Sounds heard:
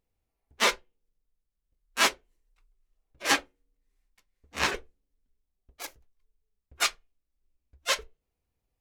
squeak